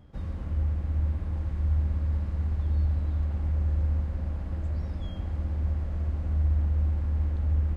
Yes, another recording of harbour sounds. Again Ijmuiden in the Netherlands, again at the same spot (because of the seagulls) and again very atmospheric and totally different from the recordings I did at the same spot. Shure WL 183 microphones, a FEL preamp into an iriver ihp-120. October 2008.